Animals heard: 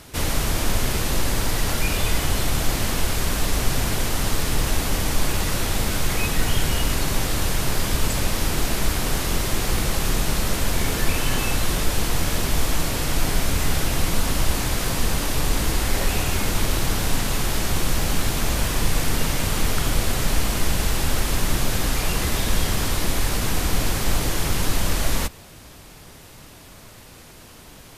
Swainson's Thrush